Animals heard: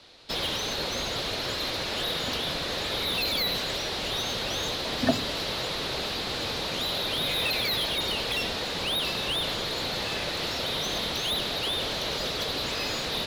African Gray Flycatcher, Red-backed Scrub-Robin, White-headed Buffalo-Weaver